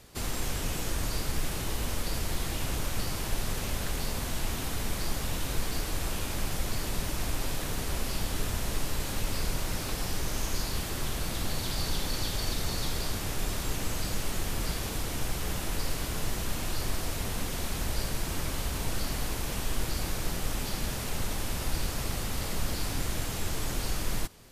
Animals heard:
Blackburnian Warbler, Least Flycatcher, Northern Parula, Ovenbird